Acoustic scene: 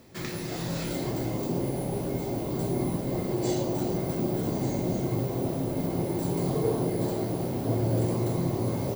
elevator